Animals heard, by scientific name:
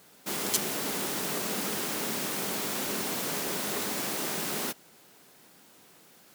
Poecilimon thoracicus